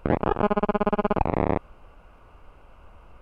modular love 12
A noisy glitch-type sound made from a sample and hold circuit modulating at audio frequencies. Created with a Nord Modular synthesizer.
beep, click, digital, glitch, noise